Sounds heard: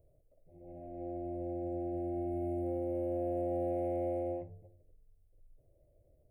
bowed string instrument, musical instrument, music